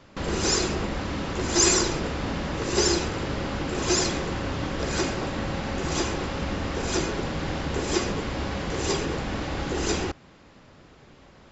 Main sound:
slide rail